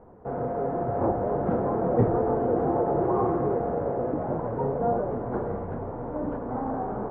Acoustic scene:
subway